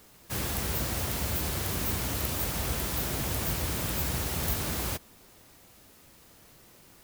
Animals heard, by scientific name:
Thyreonotus corsicus